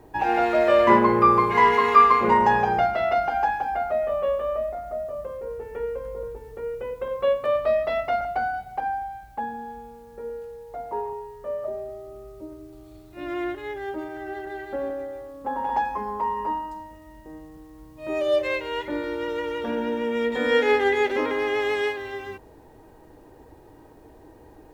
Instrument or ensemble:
accompanied violin